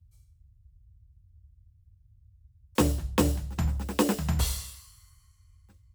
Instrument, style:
drum kit, hiphop